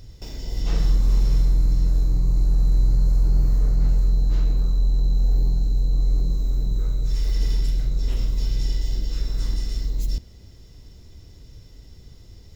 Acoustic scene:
elevator